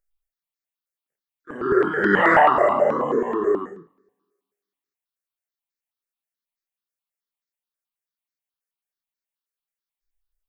Heavy metal scream I recorded, I added a little bit of reverb, did a noise reduction, and added a low pass filter to make it a bit more pretty.